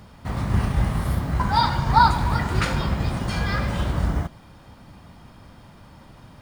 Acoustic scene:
park